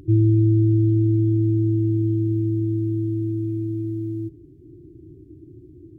Dist Chr A5th
Standard A 5th chord. A (5th) string open, D (4th) string 2nd fret, G (3rd) string, 2nd fret. Down strum.
distorted-guitar, rhythm-guitar, chords, distorted, rhythm, guitar, guitar-chords, distortion